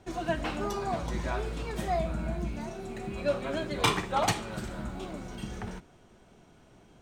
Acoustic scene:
crowded indoor